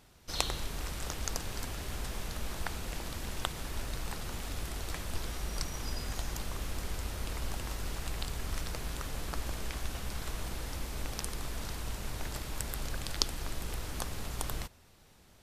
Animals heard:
Black-throated Green Warbler, Ovenbird